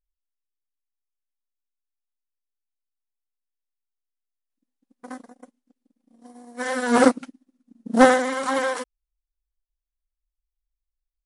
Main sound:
insect buzz